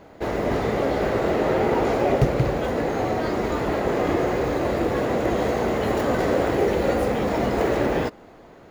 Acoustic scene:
restaurant